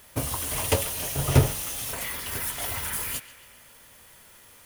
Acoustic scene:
kitchen